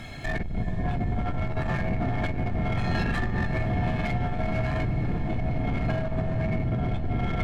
Nautical Wind Chimes in Sault Ste. Marie, Ontario, Canada
Nautical Wind Chime sculpture located on the St. Mary's River boardwalk in Sault Ste. Marie, Ontario, Canada.
You can download a pack of free stock footage taken during the time of this recording here:
amateur, art-installation, bells, boardwalk, canada, cars, chimes, field-recording, high-quality, historical, nature, nautical, noise, river, sculpture, urban, water, wind-noise, zoom, zoom-h4